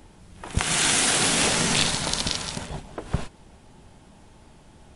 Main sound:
sewing machine